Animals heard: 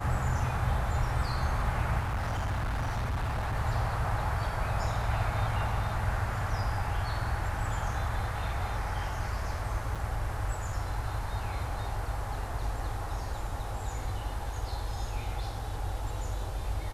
Black-capped Chickadee, Gray Catbird, Northern Cardinal